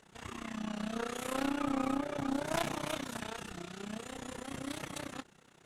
Drift race car, Donut
Close proximity, from idling pack, performance car starts, immediately executes a 1080-degree donut, and travels to distant first corner. Revs and squeals.
Stereo XY coincident pair, 44k1Hz@16-bit
Recorded at Hampton Downs Motorsport Park & Events Centre, Dec 3, 2022.
Event: Mad Mike's Summer Bash.